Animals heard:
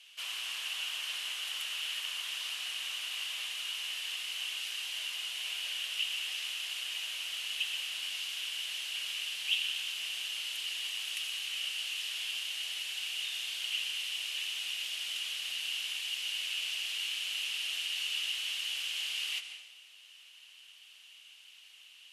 Great Crested Flycatcher